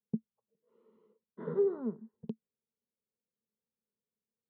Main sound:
throat clearing